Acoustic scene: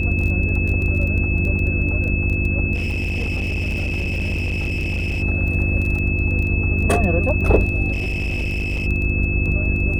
car